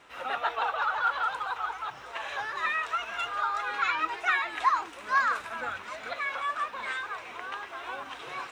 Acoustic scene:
park